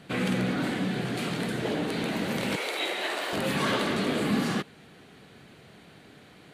34th Street Sound Subway Installation
Sounds of the art installation in 34th Street subway station as trains go past.
new, art, subway, atmosphere, ambient, ambience, field-recording, street, city, soundscape, 34th, trains, york, noise, installation, nyc